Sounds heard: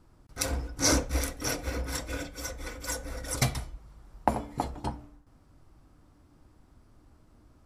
sawing, mechanisms, tools